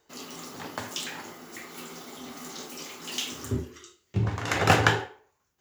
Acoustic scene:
restroom